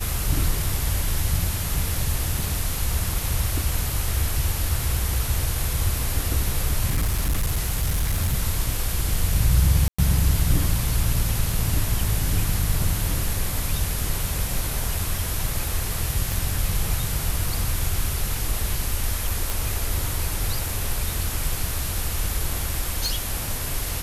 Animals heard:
House Finch